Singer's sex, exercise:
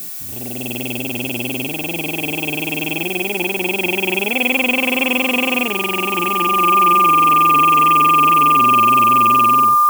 male, arpeggios